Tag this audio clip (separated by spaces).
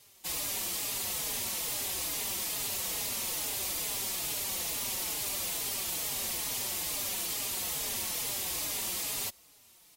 noise stereo